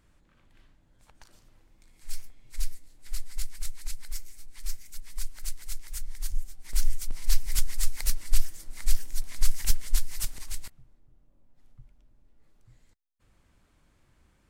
Took a jar of seasoning and shook it in random orders.